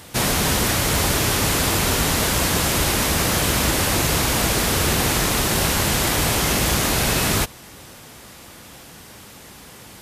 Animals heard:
Red-breasted Nuthatch